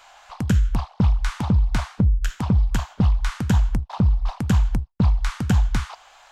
A noisy techno loop with claps and finger snaps and funky kicks added.